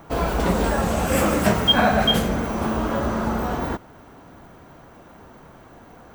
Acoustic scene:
cafe